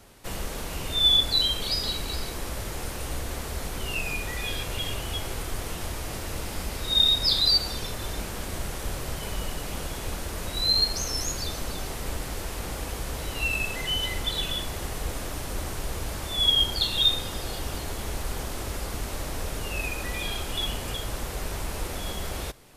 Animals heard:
Hermit Thrush